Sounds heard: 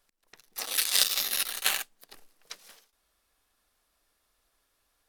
tearing